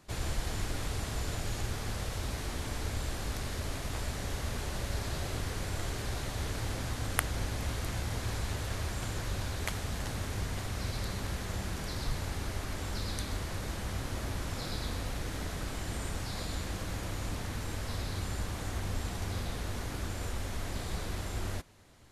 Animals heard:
American Goldfinch, Cedar Waxwing